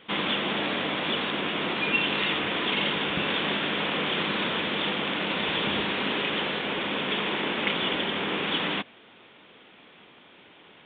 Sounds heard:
bird vocalization and bird call and bird song, bird, wild animals, animal